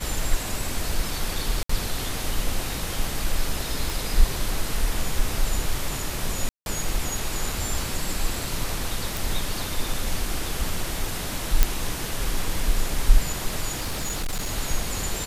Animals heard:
Golden-crowned Kinglet, Mountain Chickadee